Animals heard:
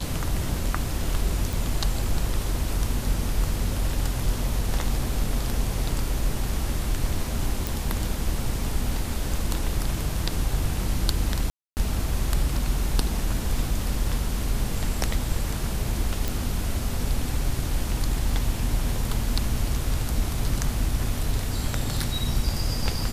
Golden-crowned Kinglet, Winter Wren